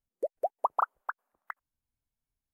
Mouth-made sound, edited (pitch).